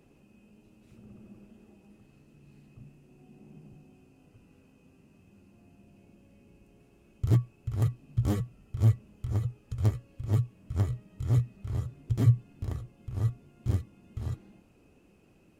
I scratch the microphone.